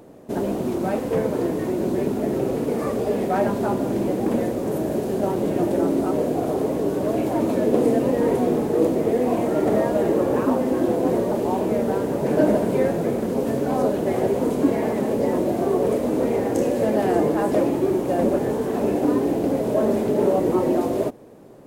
people in a church
This audio was recorded in a church of Texas, before a wedding started. The people might talk in english and spanish at times. Recorded with a ZOOMH4N.
church, people